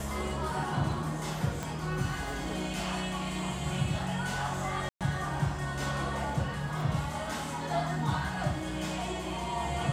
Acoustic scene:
cafe